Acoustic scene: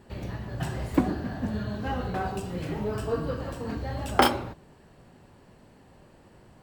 restaurant